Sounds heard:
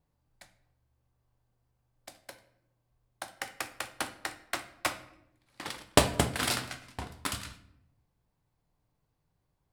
computer keyboard, typing, domestic sounds and home sounds